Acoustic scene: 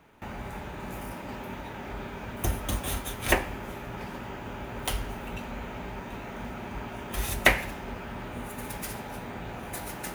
kitchen